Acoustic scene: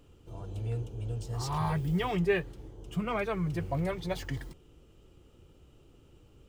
car